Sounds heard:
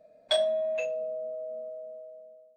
doorbell, door, domestic sounds and home sounds, alarm